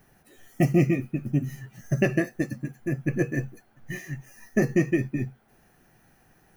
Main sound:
laughter